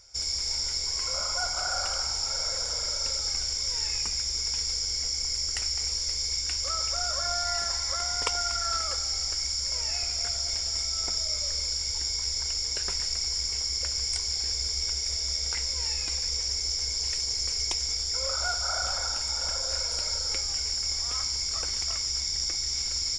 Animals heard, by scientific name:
Physalaemus marmoratus